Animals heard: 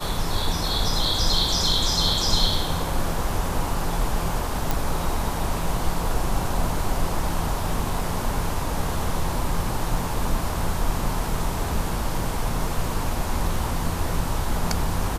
Ovenbird